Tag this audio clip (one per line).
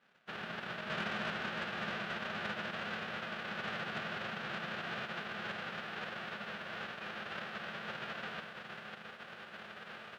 frighten
horrorstinger